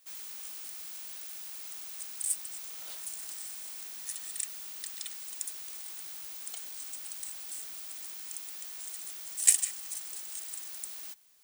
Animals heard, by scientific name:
Isophya longicaudata